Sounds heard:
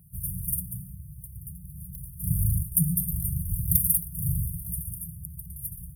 bird, wild animals, animal